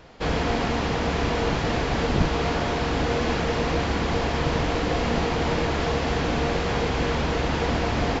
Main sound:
fan